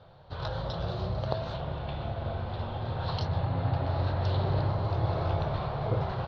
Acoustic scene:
bus